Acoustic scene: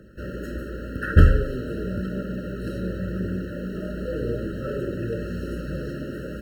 cafe